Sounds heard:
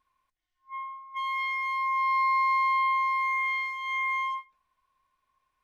wind instrument and woodwind instrument, musical instrument, music